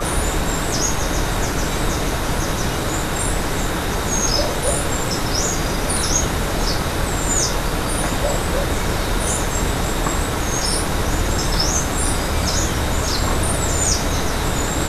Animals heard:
Steely-vented Hummingbird